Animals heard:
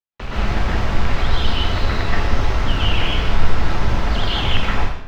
Black-throated Blue Warbler, Red-eyed Vireo